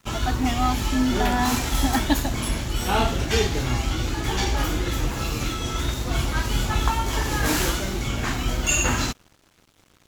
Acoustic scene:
restaurant